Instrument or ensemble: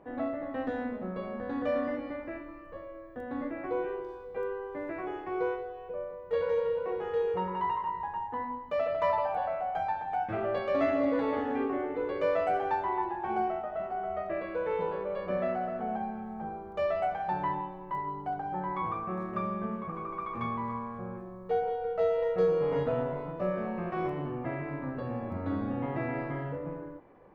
solo piano